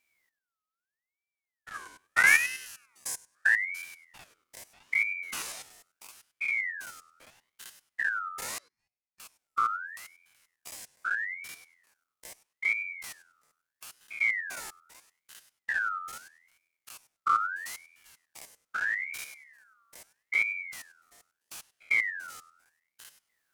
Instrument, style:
drum kit, reggae